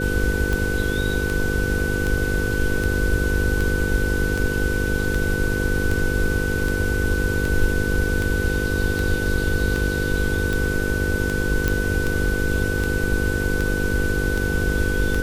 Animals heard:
Ovenbird, Yellow-bellied Flycatcher